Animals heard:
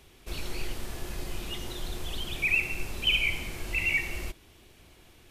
American Robin, Red-eyed Vireo, Wood Thrush